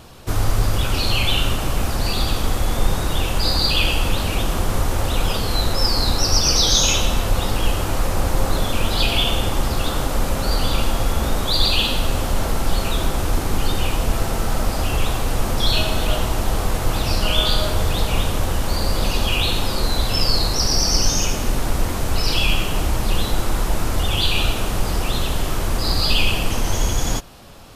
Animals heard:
Black-throated Blue Warbler, Downy Woodpecker, Eastern Wood pewee, Red-eyed Vireo